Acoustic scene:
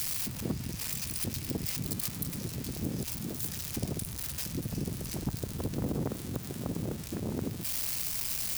park